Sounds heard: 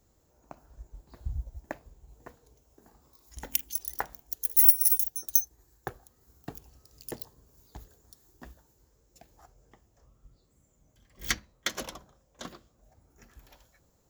door open close, footsteps, keychain